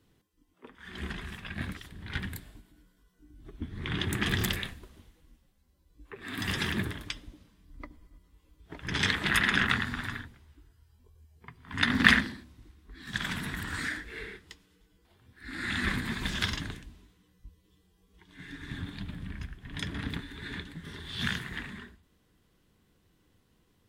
Low rumble of an office chair rolling and dragging against the floor. Multiple takes, slow/long and fast/short ones.
Recorded with a RØDE Videomic from close range.
Processed slightly, a little hiss remains.